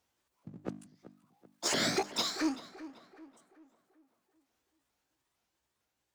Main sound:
cough